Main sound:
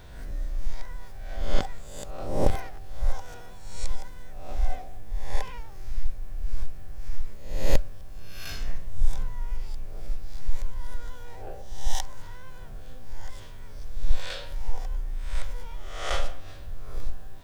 mosquito